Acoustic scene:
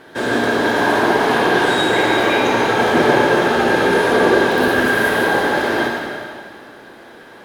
subway station